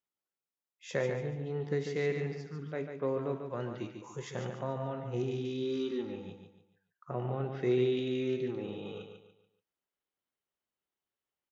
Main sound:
sigh